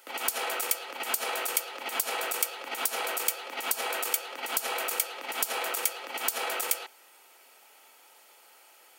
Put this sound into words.
Space Tunnel 2
beat, dance, electronica, loop, processed